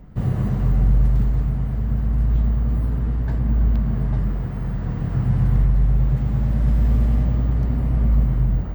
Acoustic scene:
bus